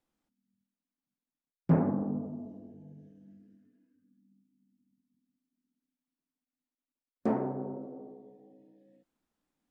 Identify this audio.
timp modhits
some 'modified' timpani hits. various techniques such as damping the head with one hand, striking and then pressing or sliding with the mallet, playing with fingers, etc. 'performed' (i am not a timpanist) on both drums, tuned to G (low) and C (high). mono, mic positioned about 80 cm above and between drums.
drum, drums, flickr, hit, percussion, timpani